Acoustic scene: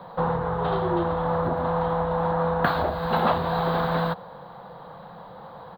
bus